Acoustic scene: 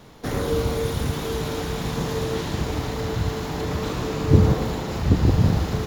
street